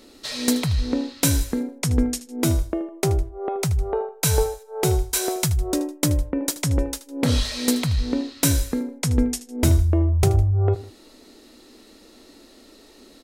Chill Videogame Music
videogame, loop, chill, music, relaxed